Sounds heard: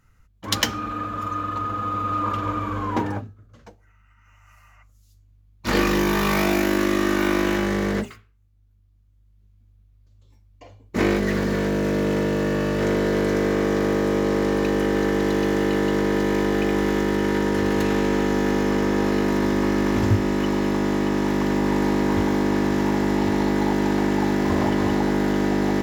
coffee machine